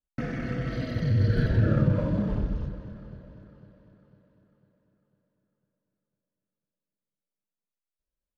Monster Growl
growl, dog, monster, growling, Monster-growl, scary, spooky